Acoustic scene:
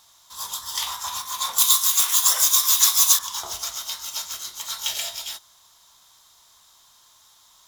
restroom